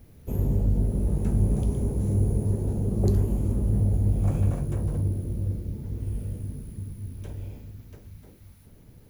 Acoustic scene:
elevator